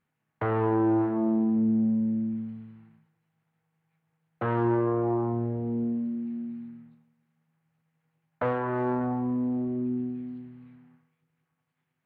Noisy koto stereo instrument recorded with analog synthesizer. Includes notes from C2 to C6. Ready for QuickSampler.